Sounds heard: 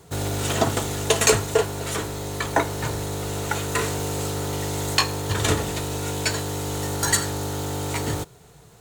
coffee machine, cutlery dishes, running water